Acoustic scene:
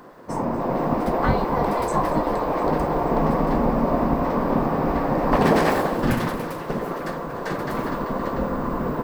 bus